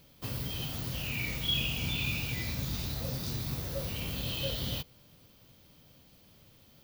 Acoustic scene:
park